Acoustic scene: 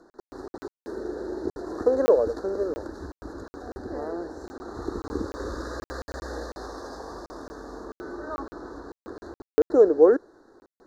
street